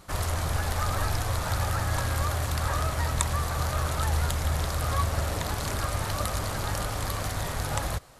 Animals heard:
Canada Goose